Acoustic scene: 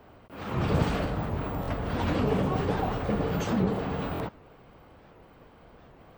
bus